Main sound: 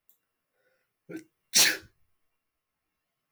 sneeze